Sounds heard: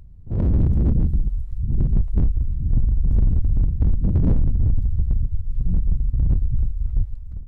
wind